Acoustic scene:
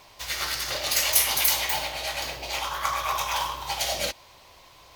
restroom